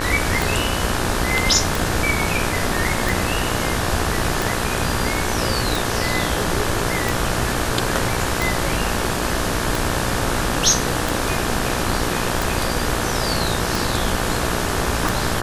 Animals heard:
Yellow-backed Oriole